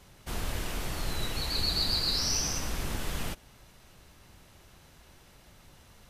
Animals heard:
Black-throated Blue Warbler, Red-eyed Vireo